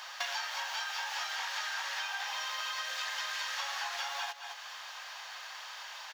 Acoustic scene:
park